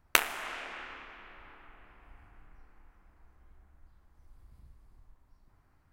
clap at saltdean tunnel 6
Clapping in echoey spots to map the reverb. This means you can use it make your own convolution reverbs